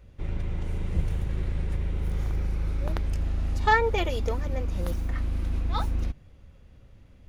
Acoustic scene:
car